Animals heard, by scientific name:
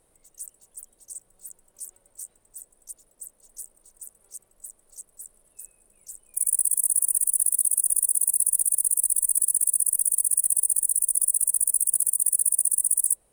Tettigonia viridissima